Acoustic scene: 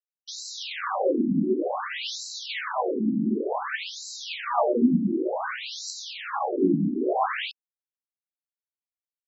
cafe